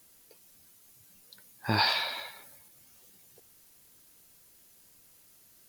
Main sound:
sigh